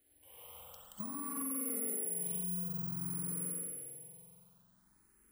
Yawn exclaiming (in Spanish): "ay, señor..."
I was going to record something, but that happened. I was going to not upload this one, because I perceive myself more dumb than yawning... But it may be useful for someone 🤷‍♂️ Comment if that's your case
bored, sleep, sleepy, tired, yawn